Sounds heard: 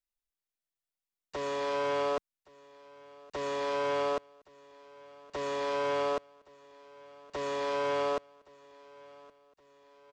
alarm